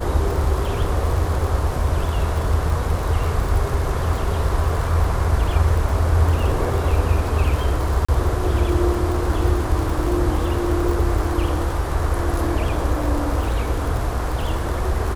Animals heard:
Red-eyed Vireo